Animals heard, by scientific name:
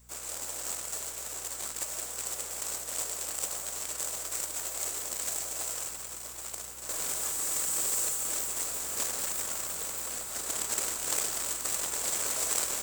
Leptophyes punctatissima